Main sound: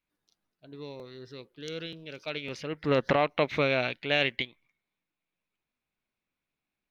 throat clearing